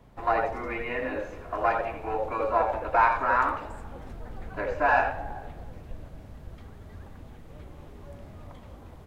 Quiet race before storm
This is the sound of horses walking by at Arapahoe Park in Colorado. It hasn't started raining yet so in this recording the track was listed as fast. The crowd sounds are relatively quiet.
crowd, horse, racing, announcer, horse-race, race, track, horse-racing, fast